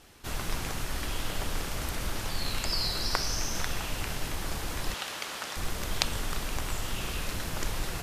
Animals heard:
Black-throated Blue Warbler, Red-eyed Vireo